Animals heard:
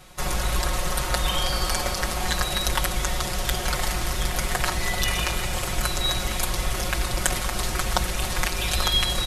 Black-capped Chickadee, Wood Thrush